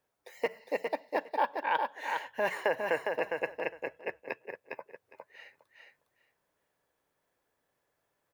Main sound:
laughter